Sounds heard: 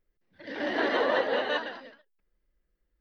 chuckle and chortle, laughter, human voice